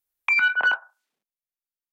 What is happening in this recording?
Sci Fi UI Button Sound 010
These are some sounds you can use for your video game, or anywhere where you need some button sound effects.
User-Interface, Interface, Press, UI, Effect, Game, Button, Player, Click, FX, Video-Game, Machine, Sci-Fi